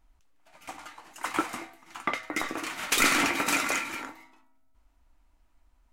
metallic cans on a cement floor